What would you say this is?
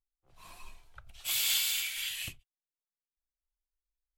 Bicycle Pump - Plastic - Medium Release 01
A bicycle pump recorded with a Zoom H6 and a Beyerdynamic MC740.
Gas, Pressure, Valve